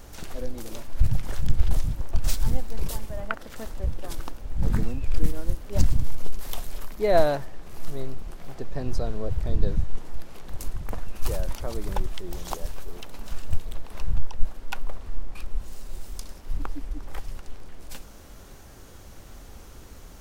000102 0178S4 gravel road walk
Walking on gravel.NTG-2, Tascam-DR60D